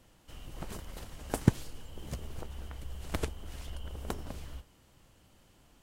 Flag Flapping and Birds 2
Birds and nature ambience throughout recording.
bird, blow, cloth, flag, flap, movement, outdoor, wind